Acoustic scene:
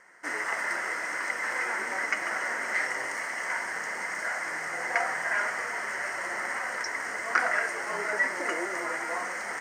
restaurant